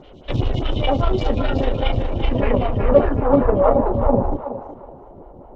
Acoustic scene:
bus